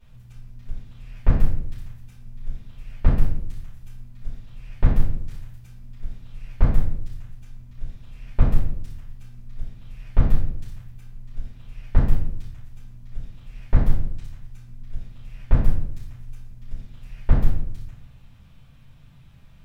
superlong staticRSWTNY
Snippets of digitized vinyl records recorded via USB. Those with IR in the names are or contain impulse response. Some may need editing or may not if you are experimenting. Some are looped some are not. All are taken from unofficial vintage vinyl at least as old as the early 1980's and beyond.
LP, vinyl, vintage, turntable, lofi, album, retro, crackle, surface-noise, noise, record